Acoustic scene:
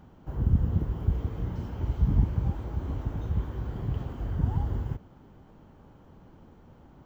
residential area